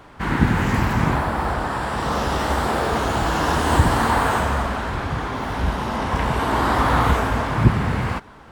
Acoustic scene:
street